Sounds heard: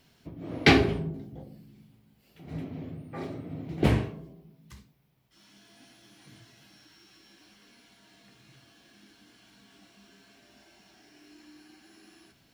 vacuum cleaner, wardrobe drawer open close